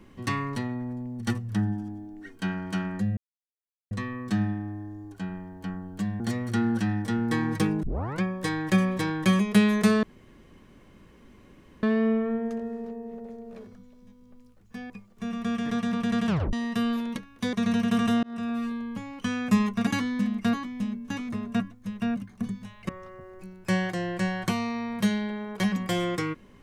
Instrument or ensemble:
acoustic guitar